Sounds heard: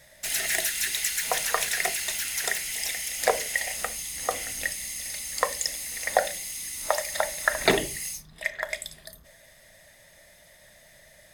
sink (filling or washing), water tap and faucet, liquid, domestic sounds and home sounds